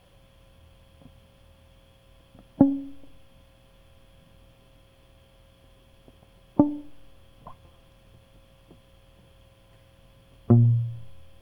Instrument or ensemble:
electric guitar